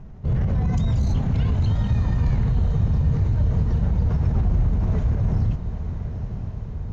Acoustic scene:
park